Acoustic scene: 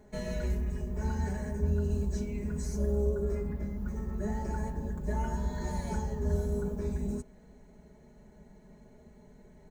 car